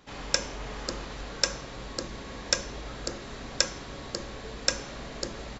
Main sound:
valve